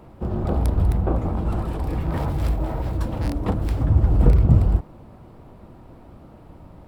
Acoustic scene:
bus